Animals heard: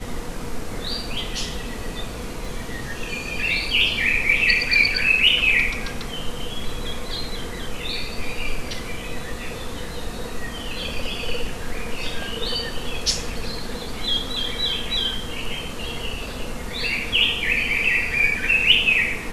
Apapane, Red-billed Leiothrix